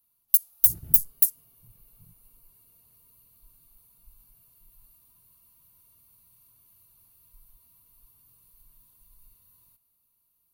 Gas hob ignition
Igniting a gas burner on a kitchen worktop and letting it run. Picked the biggest hob to get the best sound. Recorded to test close-range capability of internal mics on my Google Pixel 6 smartphone. Edited in Adobe Audition.